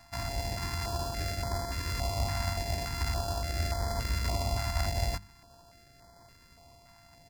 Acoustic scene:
park